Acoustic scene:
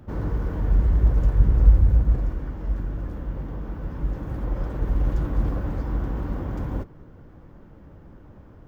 car